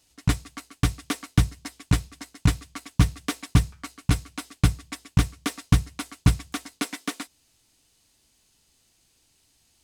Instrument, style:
drum kit, rock